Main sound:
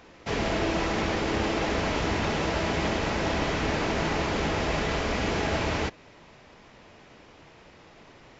fan